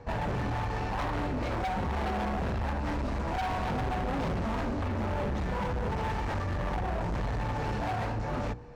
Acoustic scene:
cafe